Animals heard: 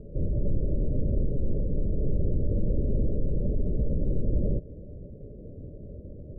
Eastern Wood pewee, Ovenbird, Red-eyed Vireo